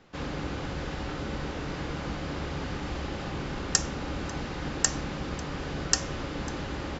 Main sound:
valve